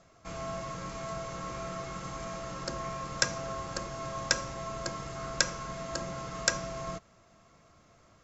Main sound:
valve